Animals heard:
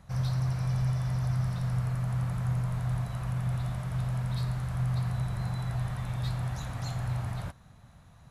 American Robin, Northern Cardinal, Swamp Sparrow